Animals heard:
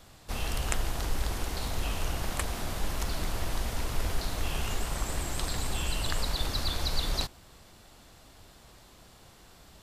Black-and-white Warbler, Ovenbird, Scarlet Tanager